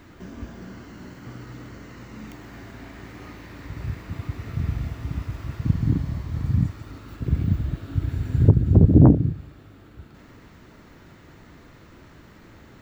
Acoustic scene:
residential area